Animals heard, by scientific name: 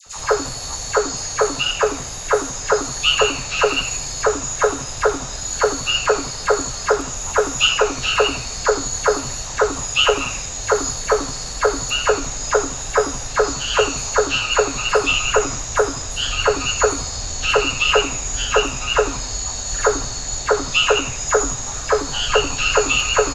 Boana albomarginata, Boana faber, Phyllomedusa distincta